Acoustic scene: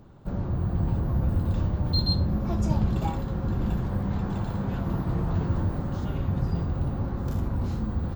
bus